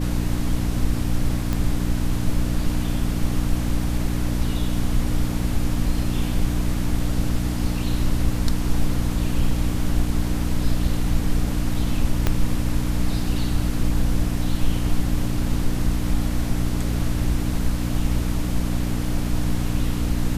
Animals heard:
Red-eyed Vireo